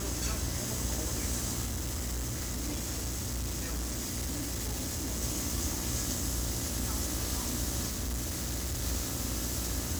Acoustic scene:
restaurant